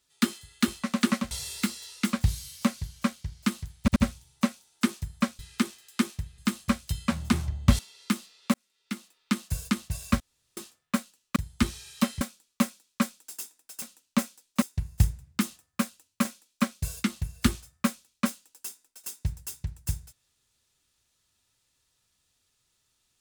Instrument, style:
drum kit, soul